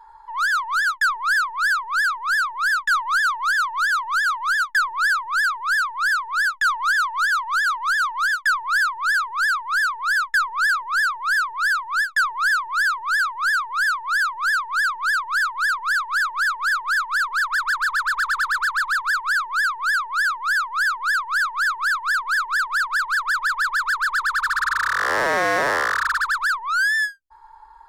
Moog LFO Siren
Synthesized police siren imitation made with Moog Little Phatty Stage 2 synth.
FX, LFO, Moog, Police, SFX, Siren, Synthesizer